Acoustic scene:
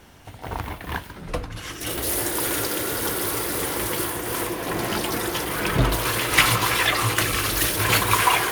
kitchen